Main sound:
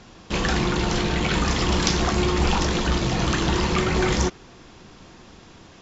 pump